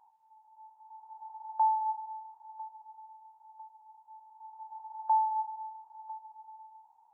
A sine wave with a reverb and delay, with a reverse-reverb underneath.
ping, sonar, sub, submarine